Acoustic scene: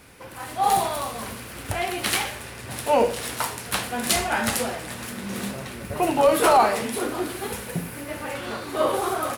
crowded indoor